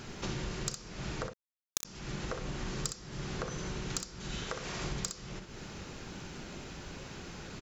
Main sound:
valve